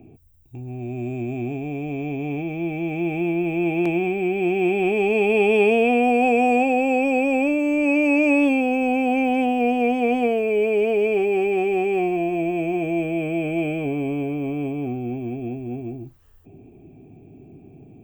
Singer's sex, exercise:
male, scales